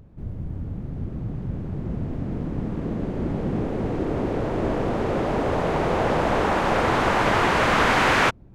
Simple white noise sweep.
Whoosh, Riser, Sweep